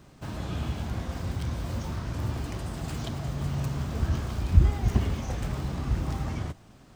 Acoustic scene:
residential area